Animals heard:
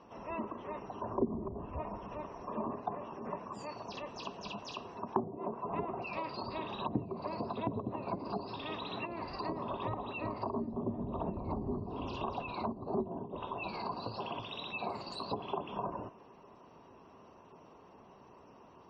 Cinnamon Bracken-Warbler, Hunter's Cisticola, Silvery-cheeked Hornbill